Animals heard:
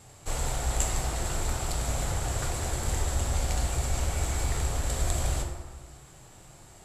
Tufted Titmouse